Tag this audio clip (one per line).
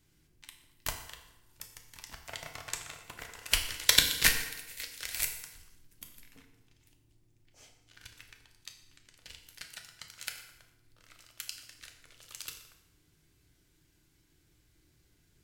dead-season
zombie
splat
foley
blood
gore
flesh
horror